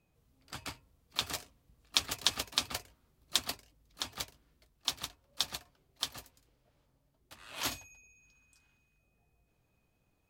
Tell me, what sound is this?
Clicking of an old typewriter with a roll and ding at the end